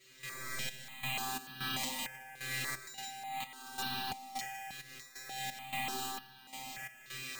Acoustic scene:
kitchen